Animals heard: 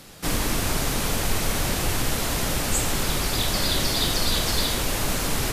Ovenbird, Unknown